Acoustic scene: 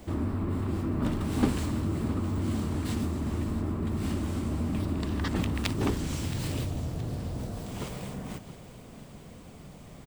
car